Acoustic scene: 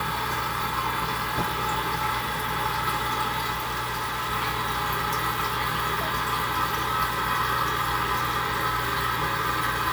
restroom